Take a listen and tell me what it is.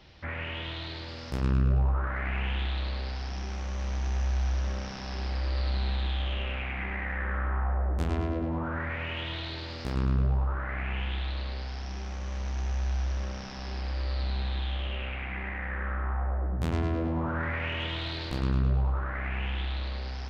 An assortment of strange loopable elements for making weird music. This is a synth phrase, forget which one, I plan on using it for a horror theme, maybe next halloween.
horror, phrase, synth, element